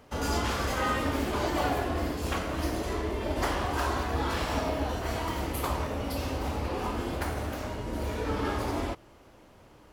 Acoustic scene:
restaurant